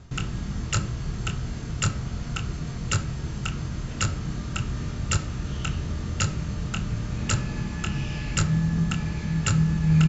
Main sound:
valve